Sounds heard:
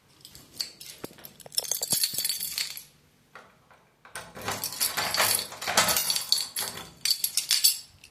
door open close, footsteps, keychain